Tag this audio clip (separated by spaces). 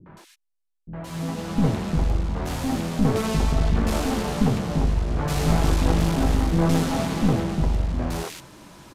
80s 90s action adventure electro electronic gamedev games gaming hotline-miami indiedev indiegame miamivice music ndnn NeitherDaynorNight platformer retro retrowave song soundtrack synth Synthwave techno video-game